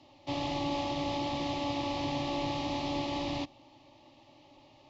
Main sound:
fan